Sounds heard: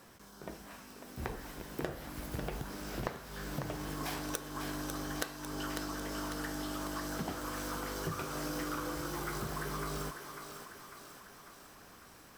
coffee machine, footsteps, light switch